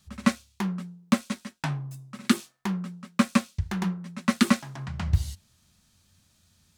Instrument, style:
drum kit, rock